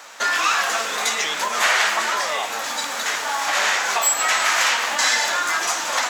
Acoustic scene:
restaurant